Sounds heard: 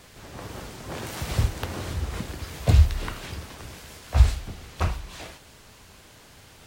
footsteps